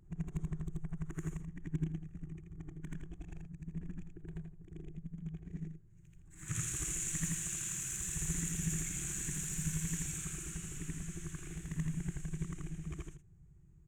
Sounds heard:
keyboard typing, running water